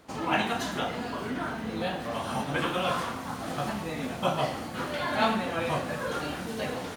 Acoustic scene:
crowded indoor